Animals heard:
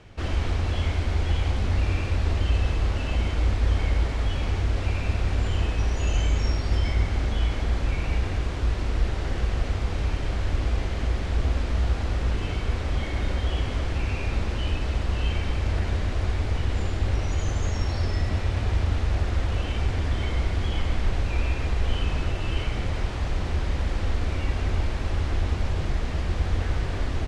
American Robin, Brown Creeper